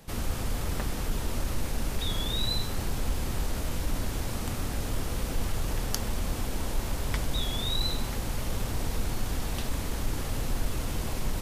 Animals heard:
Eastern Wood pewee